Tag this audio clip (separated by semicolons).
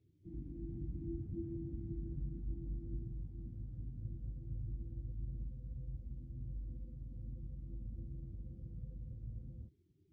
cinimatic; pad; cloudy; space; multisample; soundscape